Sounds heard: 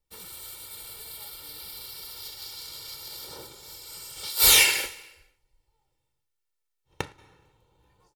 fireworks, explosion